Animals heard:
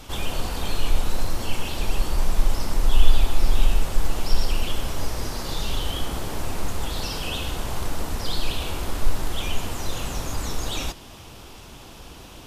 Black-and-white Warbler, Chestnut-sided Warbler, Eastern Wood pewee, Red-eyed Vireo